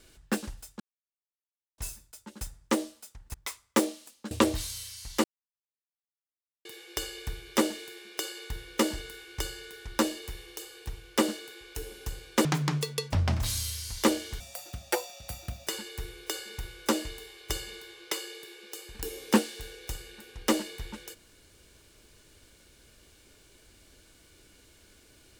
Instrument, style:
drum kit, funk